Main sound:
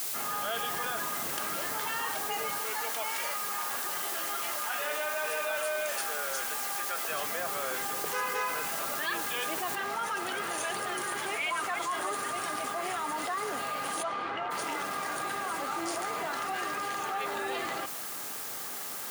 car